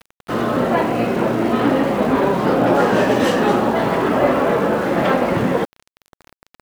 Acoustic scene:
crowded indoor